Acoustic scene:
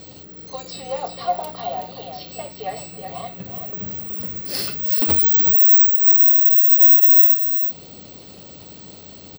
kitchen